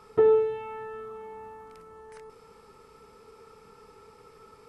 piano note regular A
a, piano, regular